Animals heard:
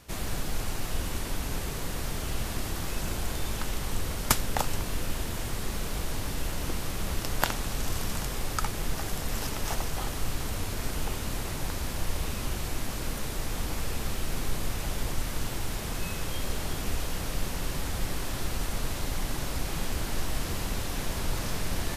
Hermit Thrush, Red-eyed Vireo